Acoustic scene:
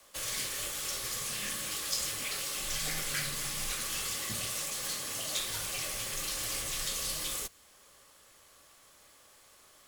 restroom